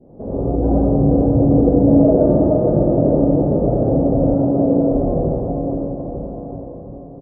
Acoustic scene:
crowded indoor